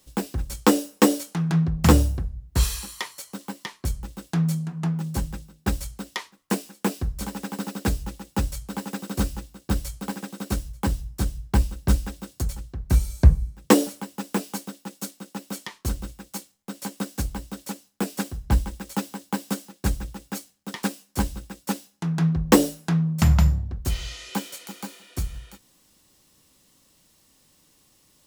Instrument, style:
drum kit, rock